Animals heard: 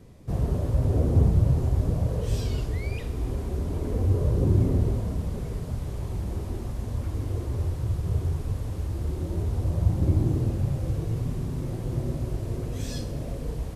Gray Catbird, Great Crested Flycatcher